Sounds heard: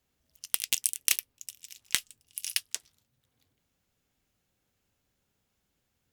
crackle, crushing